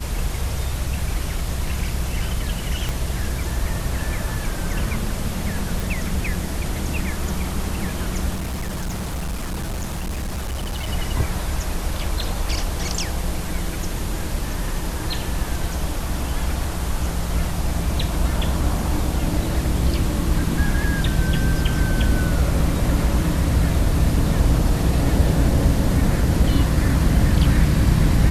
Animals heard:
Brubru